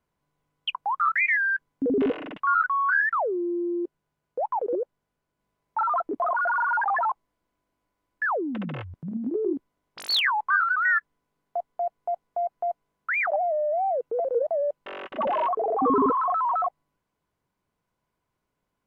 an emulation of R2D2 speaking. From a roland Juno 6 analogue synth. all oscillators switched off, I'm just playing back random notes adjusting the filters. No processing or fx, recorded in ableton live 7
6, analogue, beep, blip, computer, juno, language, r2d2, roland, star, synth, wars